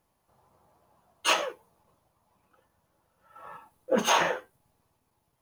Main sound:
sneeze